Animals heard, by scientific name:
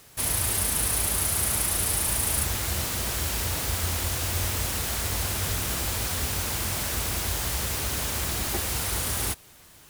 Chorthippus biguttulus